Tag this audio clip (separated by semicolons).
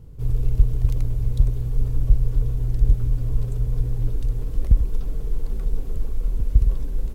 a; Chilled; Crackle; Crackling; Food; freezer; Frozen; Ice; inside; Sounds